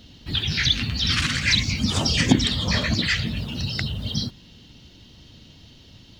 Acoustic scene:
park